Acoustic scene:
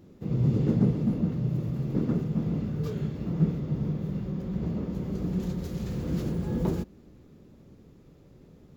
subway